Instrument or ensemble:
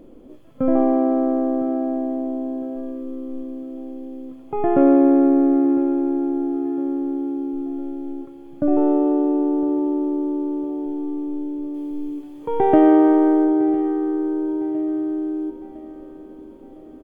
electric guitar